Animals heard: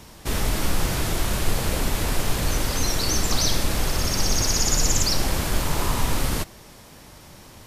Magnolia Warbler, Northern Parula